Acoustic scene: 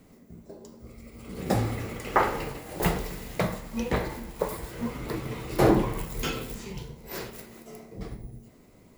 elevator